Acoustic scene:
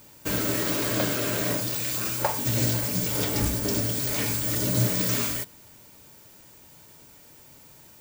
kitchen